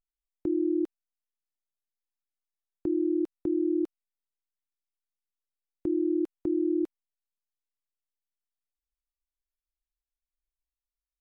Example of the British-style telephone ringing tone, namely 400hz and 440hz in a 0.4, 0.2, 0.4, 2.0 sequence, repeated several times.